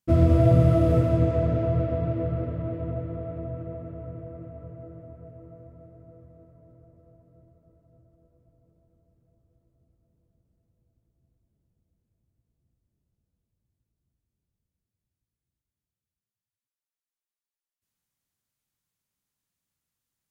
confused voices
Some ambient pad made with voices
Granular synthesis The Mangle
ambient, voices